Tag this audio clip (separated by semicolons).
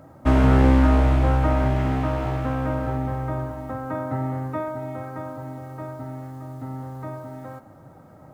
Dark; Epic; Film; Film-Score; Movie-Score; Orchestral; Strings